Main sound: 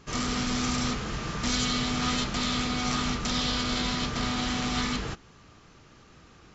slide rail